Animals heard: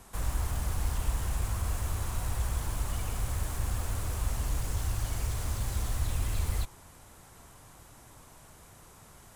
Northern Cardinal